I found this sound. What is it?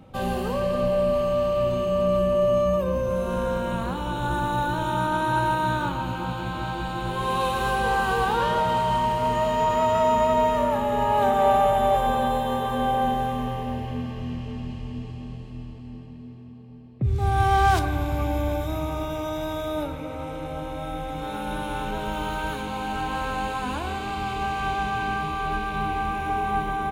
Green Field - Myst Dreamlike Dream Fantasy Female Men Choir Drone Synth Cinematic Atmo
Film, Ambient, Myst, Cinematic, Field, Female, Fantasy, Choir, Synth, Atmosphere, Dream, Movie, Green, Atmo, Drone, Dreamlike, Men